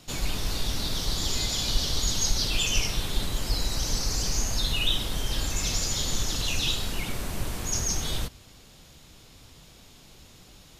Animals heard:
Black-capped Chickadee, Black-throated Blue Warbler, Ovenbird, Red-eyed Vireo, Wood Thrush